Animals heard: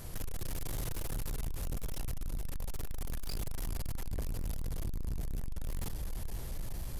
Hawaii Amakihi